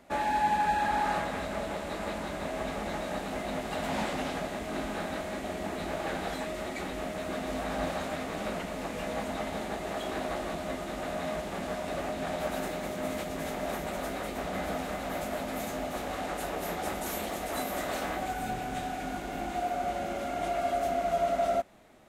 Recording of a long train trip in an electric tilt train, captured between the carriages.
Recorded using the Zoom H6 XY module.